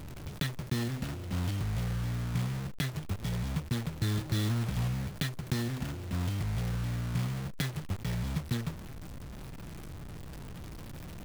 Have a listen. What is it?
SlapBass GrooveLo0p C#m 3
Funk Bass Groove | Fender Jazz Bass